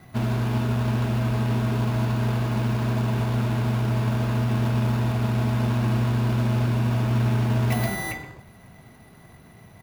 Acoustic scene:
kitchen